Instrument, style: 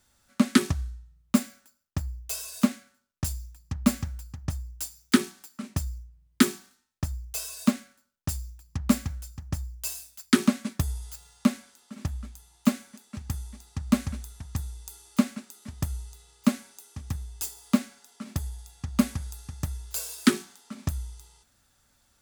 drum kit, funk